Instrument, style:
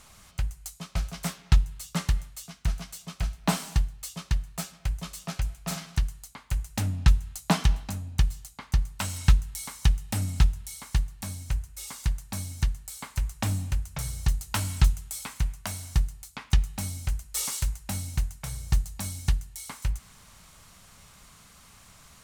drum kit, afrocuban